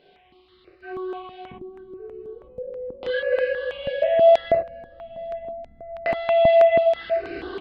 Native American Style Flute in F#4.
This is an excerpt (the last few phrases) of a piece that I played at my sister in law's funeral. I was ask to come up with a piece by her children. She was a simple person so I provided a simple piece. They liked it and I guess that is what counts. Hope you like it too.